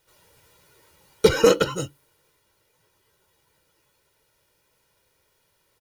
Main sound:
cough